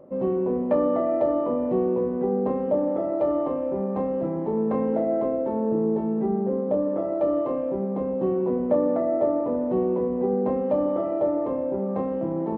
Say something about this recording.
Piano loops 033 octave long loop 120 bpm
120, 120bpm, bpm, free, loop, music, Piano, reverb, samples, simple, simplesamples